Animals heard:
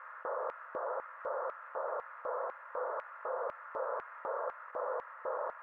Golden-crowned Kinglet